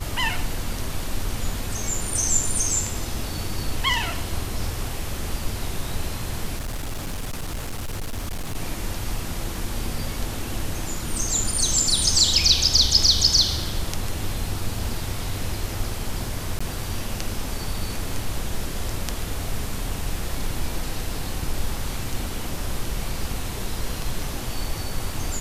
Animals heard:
Black-throated Green Warbler, Blackburnian Warbler, Eastern Wood pewee, Ovenbird, Red-eyed Vireo, Yellow-bellied Sapsucker